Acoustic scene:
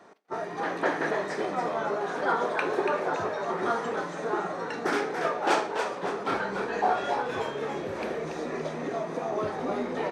cafe